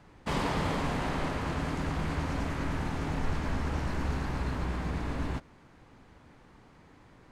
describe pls
crossroad Jukova st. - Dumskaya st. (Omsk)
Crossroad on Jukova - Dumskaya streets at 02pm. Noise of cars. Omsk, Russia. Recorded 25.09.2012.
street, cars, traffic, crossroad, Omsk, noise, city, trafficlight, Russia